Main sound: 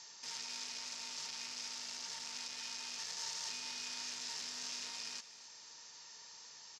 slide rail